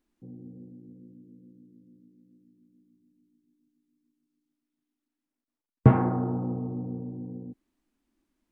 timpano, 64 cm diameter, tuned approximately to B.
played with a yarn mallet, about 3/4 of the distance from the center to the edge of the drum head (nearer the edge).
hit, percussion, timpani, drums